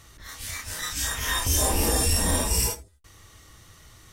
Horror SFX 1
Useful for I think a monster or something like your stamina running out I don't know knock yourself out with it.
Recorded with an INSIGNIA Microphone by putting a dog toys squeaker into the microphone and editing it with Audacity